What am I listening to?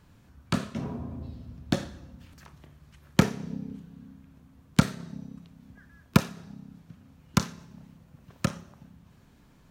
bouncing ball small echo
The sound of our basketball bouncing in a tall-roofed structure that produced a slight echo on the metal ceiling. Enhanced the echo noise with a reverb effect.
bouncing, bounce, dribble, ball, concrete, basketball, sport, basket, banging, dribbling